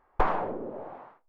Here's a heap of snapshot samples of the Synare 3, a vintage analog drum synth circa 1980. They were recorded through an Avalon U5 and mackie mixer, and are completely dry. Theres percussion and alot of synth type sounds.